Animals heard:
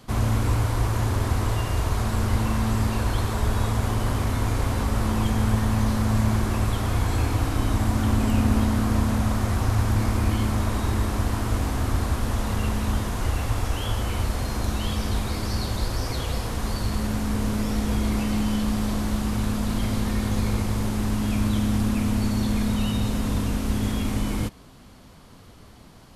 Black-capped Chickadee, Common Yellowthroat, Gray Catbird